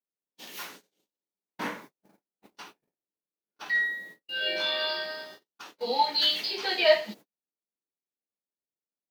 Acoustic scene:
kitchen